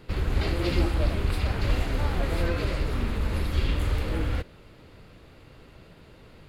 18-donetsk-train-station-nigh-freight-train-passing-by-in-distance
In the train station of donetsk a train passes by and then stops in the distance. You can clearly hear it's metal breaks against the metal of the tracks. People are talking in the background.
train, passing, station, donetsk, field-recording, freight